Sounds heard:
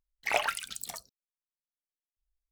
splash and splatter, liquid